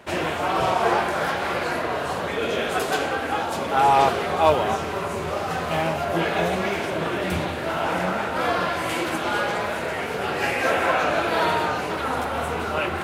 This is 12-22-07, outside The Pantages Theatre, Hollywood, CA.
ambiance, ambling, cheering, crowd, loud, people, street, theatre